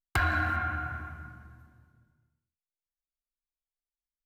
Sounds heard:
thump and thud